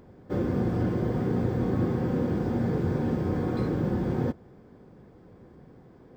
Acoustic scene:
subway